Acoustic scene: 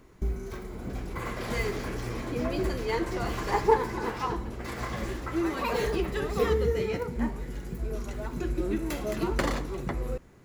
restaurant